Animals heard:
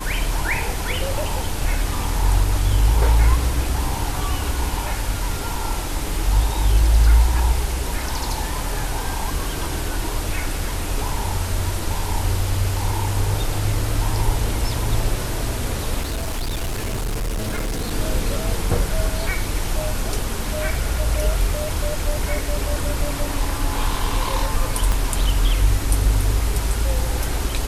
Emerald-spotted Wood-Dove